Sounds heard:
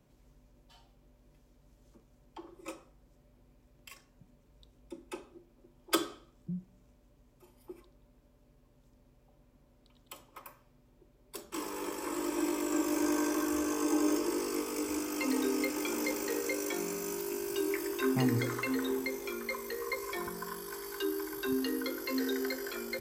coffee machine, phone ringing, running water